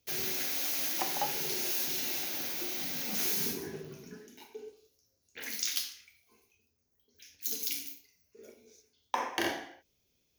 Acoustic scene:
restroom